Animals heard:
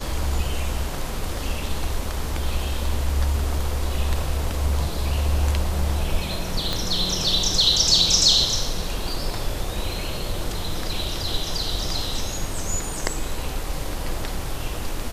Blackburnian Warbler, Eastern Wood pewee, Ovenbird, Red-eyed Vireo